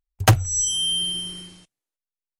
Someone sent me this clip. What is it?
Dropping the mic
drop, dropping, feedback, mic, micdrop, microphone